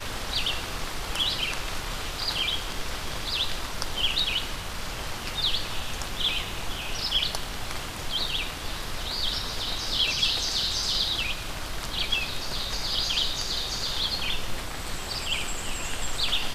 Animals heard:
Black-and-white Warbler, Ovenbird, Red-eyed Vireo, Scarlet Tanager